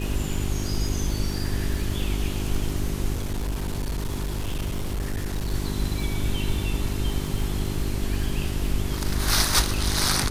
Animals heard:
Brown Creeper, Eastern Wood pewee, Hermit Thrush, Red-eyed Vireo